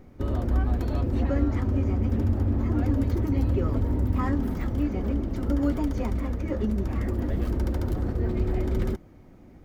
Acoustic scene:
bus